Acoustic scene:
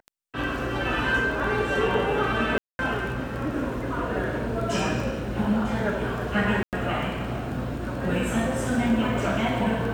subway station